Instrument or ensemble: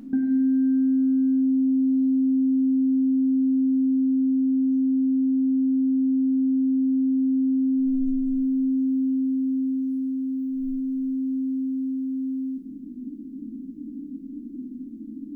hand chimes